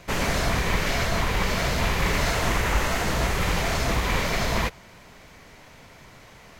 Sapsan high-speed train Moscow to Saint-Petersburg passing small train station, Moscow area OMNI mics
High-speed train named "Sapsan" that rides a route between Moscow & Saint-Petersburg passes small train station.
rail-road, high-speed, train, Moscow, express-train, doppler, Saint-Petersburg, by, Russia, Sapsan, rail, passenger-train, passing, pass